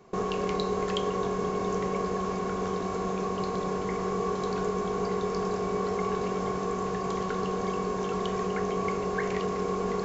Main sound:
pump